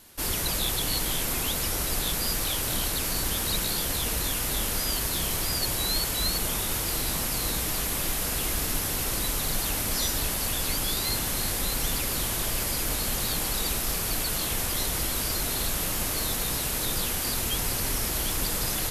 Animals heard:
Eurasian Skylark, Hawaii Amakihi